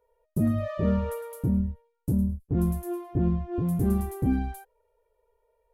Simple tune for background music in a game, for example.
artificial, chiptunes, computer, electronics, fruity, fruityloops, game, games, loops, melancholic, music, short